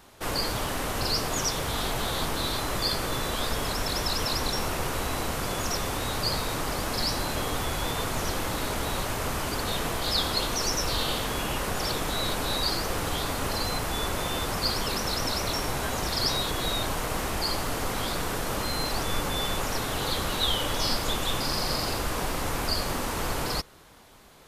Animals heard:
Dusky Flycatcher, Fox Sparrow, Green-tailed Towhee, MacGillivray's Warbler, Mountain Chickadee